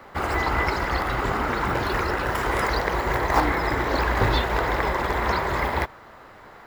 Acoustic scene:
park